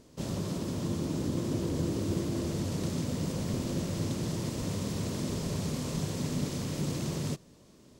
Kemi 011008 klo 2128
Windy evening in city Kemi ,Finland. Recorded 1.10.2008at 9.30 pm from the second floor window with ZoomH2 recorder.You can hear leaves (aspen)in wind.
zoomh2, finland, leaves, cars, wind, evening, kemi, flickr